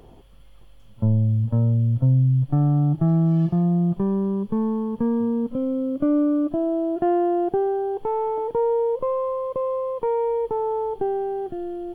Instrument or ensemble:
electric guitar